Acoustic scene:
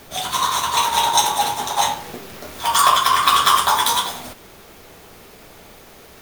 restroom